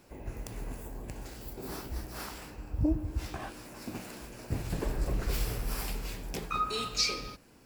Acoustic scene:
elevator